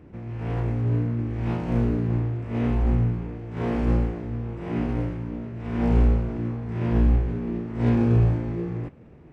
an electrical violin sound